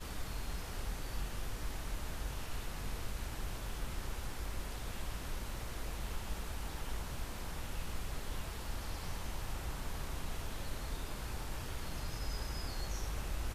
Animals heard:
Black-throated Blue Warbler, Black-throated Green Warbler, Winter Wren